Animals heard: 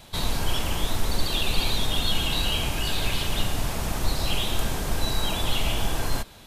Black-capped Chickadee, Red-eyed Vireo, Veery